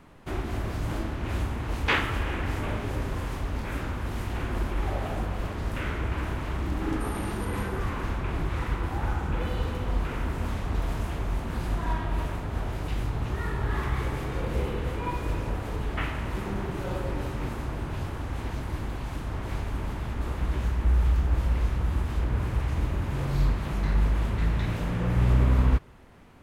Road underpass. Heavy traffic. Reverberant footsteps and voices.
Recorded with pair of DPA4060 and SD MixPre-D in pseudo-binaural array